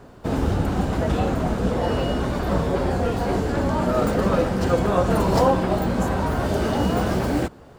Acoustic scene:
crowded indoor